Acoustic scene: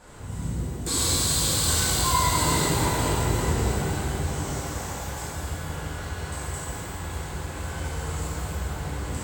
subway